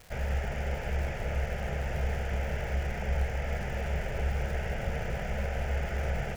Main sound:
fan